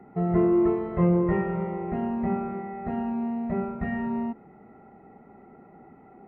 Stepper - Piano Music with drums and a cow
There's Moos and drums and piano in this music.
Loop version available too.
Cheers!
cow, moo, bgm, game, happy, rubbish, end, humor, bright, reverb, music, finalize